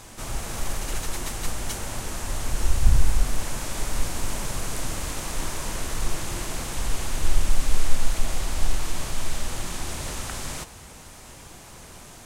Hellerau wind 65
I made this recording while walking on a somewhat stormy night in Hellerau in September 2008. Many unexpected sounds intruded including my novice use of the microphone. I used the M-Audio Mk-II Digital
crickets, tram-bypass, footsteps, strong-wind, jet-landing, autobahn